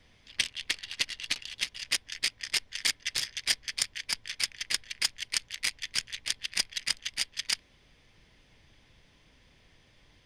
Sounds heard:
rattle